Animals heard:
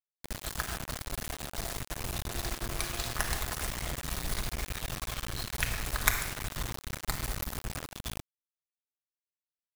Blue Jay, Blue-headed Vireo, Red-bellied Woodpecker, Wood Thrush